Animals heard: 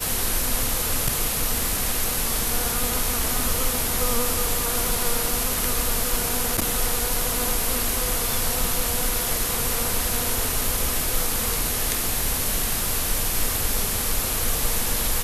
Hawaii Amakihi